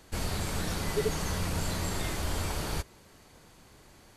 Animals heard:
Andean Motmot